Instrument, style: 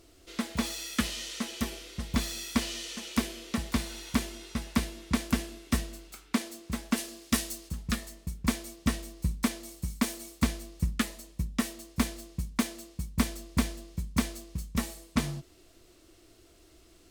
drum kit, jazz